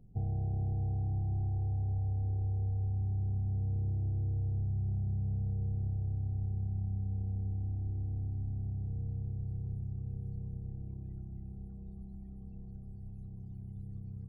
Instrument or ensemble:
grand piano